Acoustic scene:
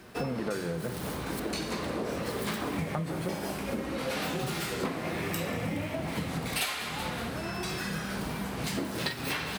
crowded indoor